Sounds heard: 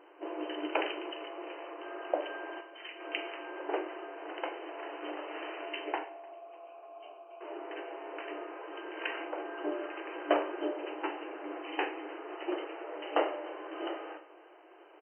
footsteps, keychain, microwave, phone ringing